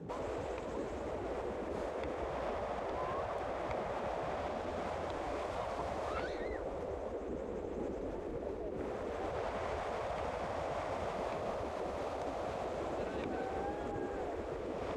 Ionion- Sea sounds
Seasound recording near the shores of Northwestern Greece.
by, Greece, Northwestern, people, sea, seawaves, shore, sounds, water